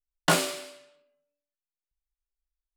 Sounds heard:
snare drum, drum, percussion, musical instrument, music